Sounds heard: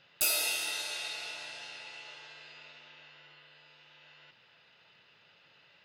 crash cymbal, cymbal, percussion, musical instrument, music